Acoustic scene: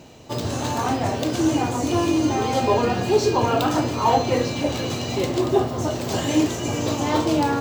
restaurant